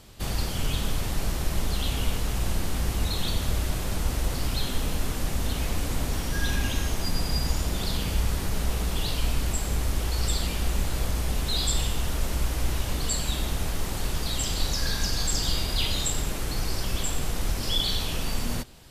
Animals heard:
Black-throated Green Warbler, Blue Jay, Blue-headed Vireo, Ovenbird, Red-eyed Vireo, Unknown Mammal